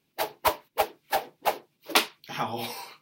I Literally Just Swung A Plastic Coat Hanger Around To Produce This Sound. The Last One I Just Hit Myself In The Leg On Accident
swing, swoosh, woosh